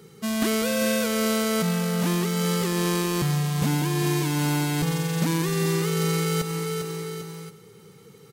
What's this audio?
Hardstyle loop - Background Sound - loop 1
Lead multi notes loop, 150 bpm !!
Programs used..:
Fl Studio 20.
Sylenth 1, for the lead sound.
Parametric eq 2, for eq.
FL reeverb2, for reeverb and a small delay/echo.
it this thing on ?
background, Hardstyle, loop